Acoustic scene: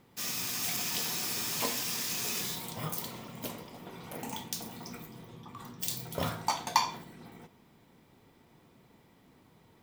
restroom